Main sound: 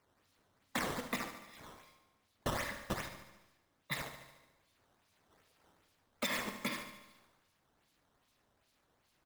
cough